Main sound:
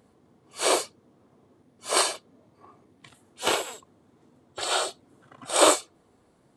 sniff